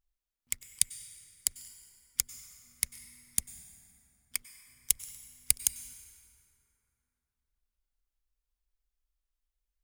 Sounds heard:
scissors, domestic sounds and home sounds